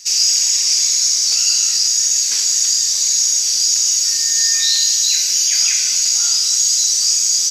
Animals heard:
Buff-breasted Wren, Pygmy Antwren